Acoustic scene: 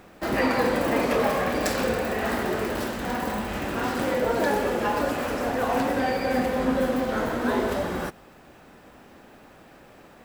subway station